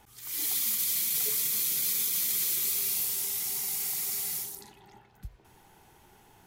Sink Turning On - This is the sound of a sink turning on.
bathroom, sink, water